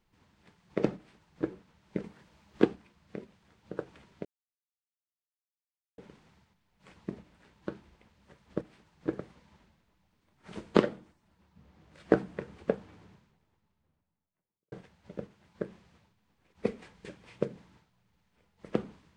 quick steps on wooden floor
steps, tap, wood